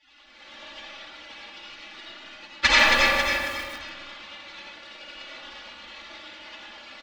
Windows being broken with vaitous objects. Also includes scratching.
break, breaking-glass, indoor, window